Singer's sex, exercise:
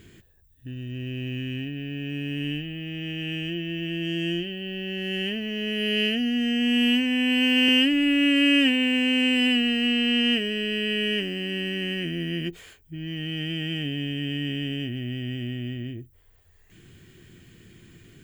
male, scales